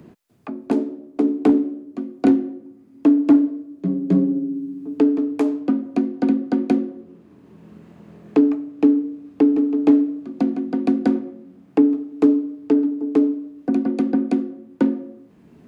Tokyo - Percussion 5
Playing several drums in a Tokyo drum museum. Some rhythms and single hits. Recorded on a Zoom H4 in May 2008. Light eq and compression added in Ableton Live.
japan, percussion